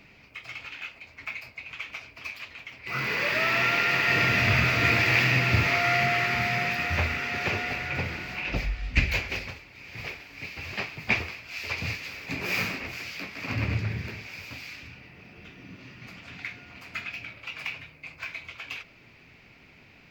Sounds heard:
door open close, footsteps, keyboard typing, vacuum cleaner